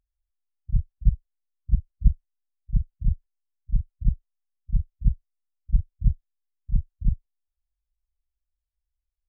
heartbeat-60bpm
A synthesised heartbeat created using MATLAB.